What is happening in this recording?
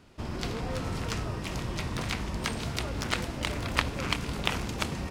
side street light traffic night crickets crowd1 crunchy steps throaty motorcycles and cars Kampala, Uganda, Africa 2016
people, street, crowd, crickets, Uganda, Africa